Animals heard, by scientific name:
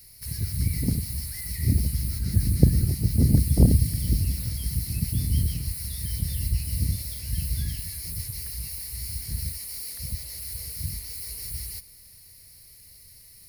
Cicadatra atra